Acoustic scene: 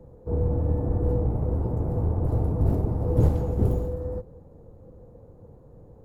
bus